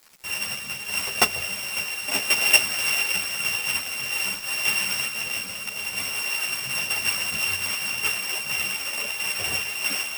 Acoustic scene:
kitchen